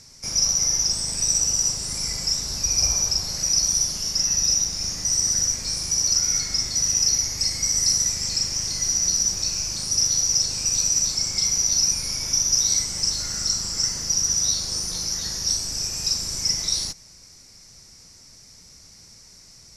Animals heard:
Hauxwell's Thrush